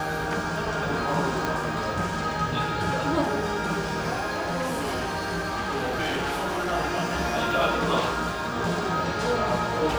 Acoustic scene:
cafe